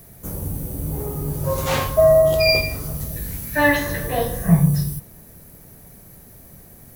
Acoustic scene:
elevator